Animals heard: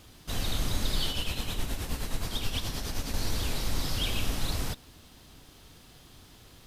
Black-throated Blue Warbler, Hermit Thrush, Mourning Warbler, Red-eyed Vireo